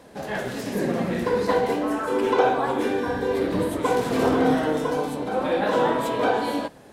Musicians are preparing for a gig. Everybody plays something else, so the cacophony is extreme. Recorded with Zoom H1.